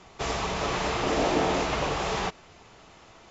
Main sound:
pump